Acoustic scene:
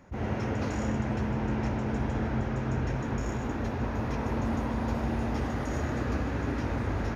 street